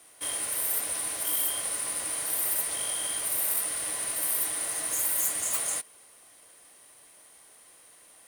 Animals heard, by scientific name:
Platycleis grisea